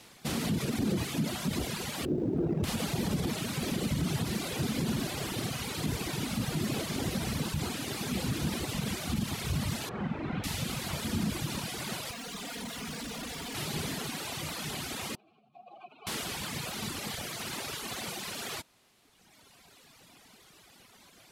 Heavy Rain and Thunder 1
Recorded during a heavy thunderstorm close to Hamburg/Germany.
atmosphere, lightning, rain, rainfall, thunder, wood